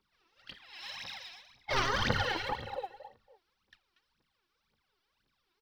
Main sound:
sigh